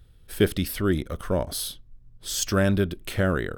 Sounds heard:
male speech and man speaking, speech, human voice